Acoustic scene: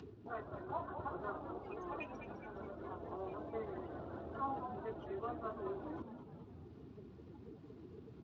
bus